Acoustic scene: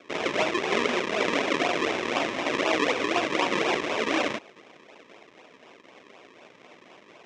crowded indoor